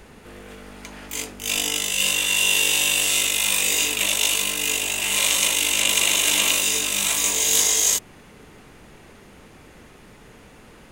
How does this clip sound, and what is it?
grinder on metal
the sound of a table grinder grinding a piece of steel
recorded with a zoom h6 stereo capsule
machinery, metal, industrial, mechanical, grind, noise, steel, grinding, OWI, sanding, workshop, grinder, factory, machine